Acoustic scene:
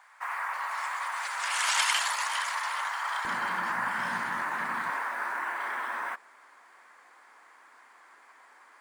street